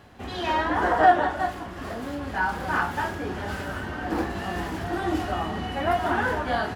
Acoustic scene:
restaurant